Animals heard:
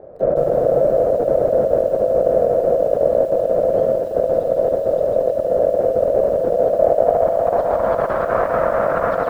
American Goldfinch